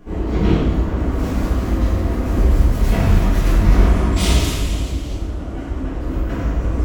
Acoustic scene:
bus